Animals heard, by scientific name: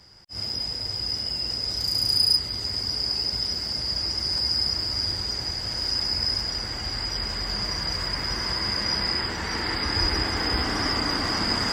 Truljalia hibinonis